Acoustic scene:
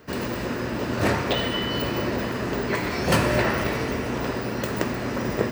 subway station